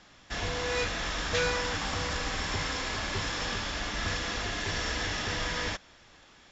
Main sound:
slide rail